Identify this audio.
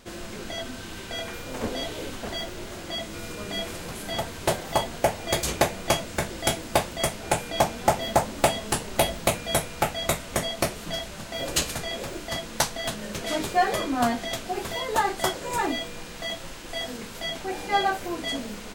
180081 Hospital Physiotherapy 01
A patient being treated during a Physiotherapy session
OWI, Monitors, Hospital